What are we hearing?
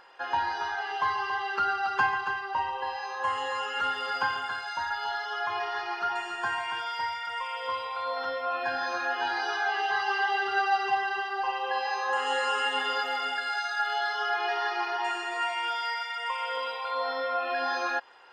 Tentacle Wedding
This one is from alien wedding i was on yesterday, lots on tentacles and hot toddy
alien, astro, cosmos, dream, edm, effect, fun, future, groovy, idm, laser, movie, music, science, sci-fi, soundtrack, space, spaceship, tension, wedding, weird